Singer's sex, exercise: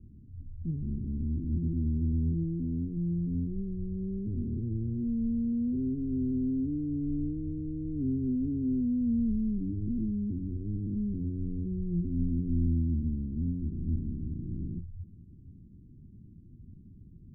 male, scales